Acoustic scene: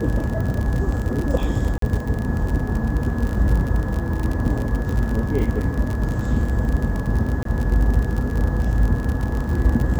park